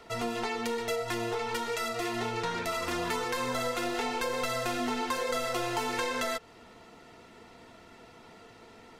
key loop 135
electronic, loop, riff, synth, hook